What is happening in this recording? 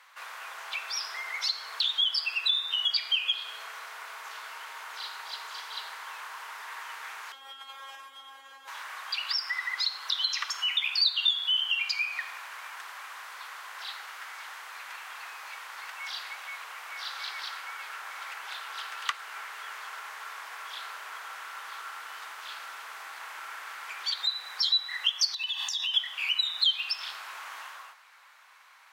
garden warbler02
Close-up song of a Garden Warbler. Some other birds in the background. Recorded with a Zoom H2.
birds, forest, morning, norway, songbird, warbler